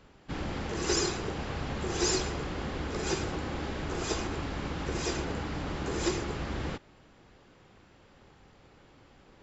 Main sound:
slide rail